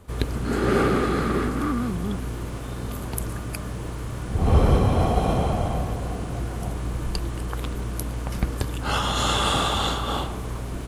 slow breath relax
male. slow deep breaths with different mouth shapes.